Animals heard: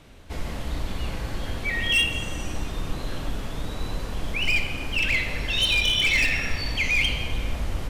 American Robin, Black-throated Green Warbler, Eastern Wood pewee, Wood Thrush